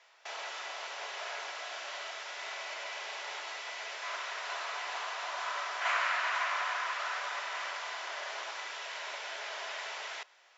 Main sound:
fan